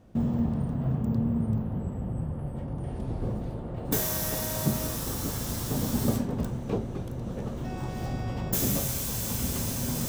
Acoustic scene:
bus